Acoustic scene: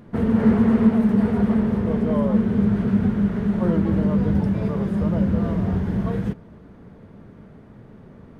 subway